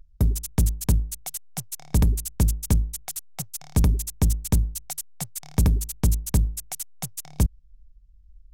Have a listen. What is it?
132 BPM element for making yer own head-bopping tune.
electronic, funky, rhythmic, techno